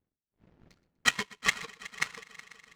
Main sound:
cough